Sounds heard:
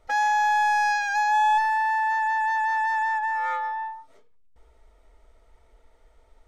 wind instrument and woodwind instrument, musical instrument, music